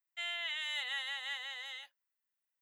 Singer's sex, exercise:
female, scales